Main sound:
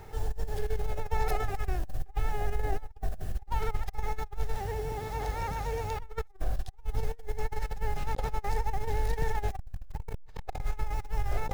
mosquito